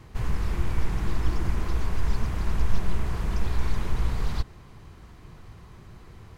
Meadow in the south of Hanover/Germany. Distant Swallows and other birds. Primo EM172 into Sony PCM-D50.